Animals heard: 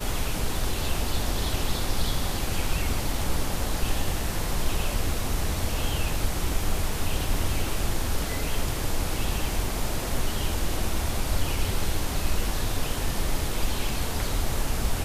Ovenbird, Red-eyed Vireo